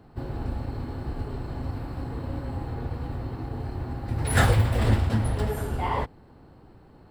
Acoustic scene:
elevator